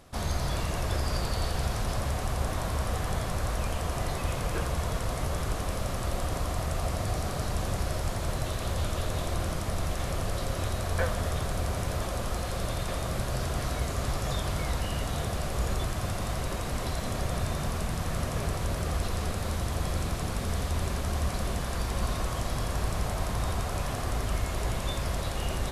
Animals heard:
Baltimore Oriole, Song Sparrow